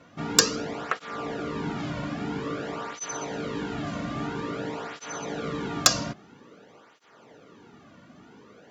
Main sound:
valve